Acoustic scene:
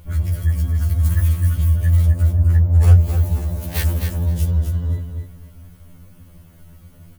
car